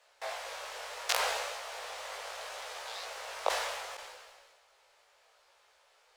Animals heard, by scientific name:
Poecilimon jonicus